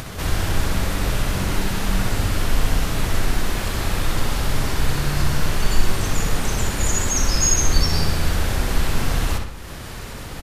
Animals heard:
Blackburnian Warbler, Brown Creeper